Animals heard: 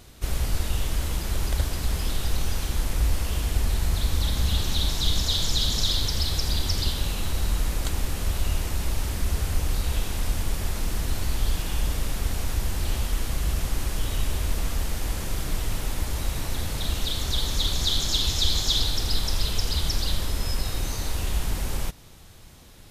Black-throated Green Warbler, Ovenbird, Red-eyed Vireo